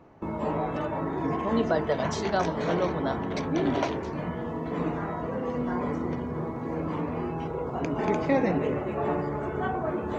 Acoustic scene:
cafe